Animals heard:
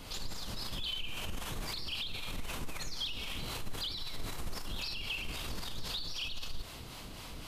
Chestnut-sided Warbler, Ovenbird, Red-eyed Vireo